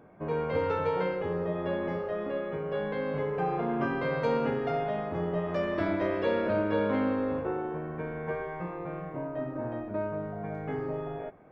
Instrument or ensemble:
solo piano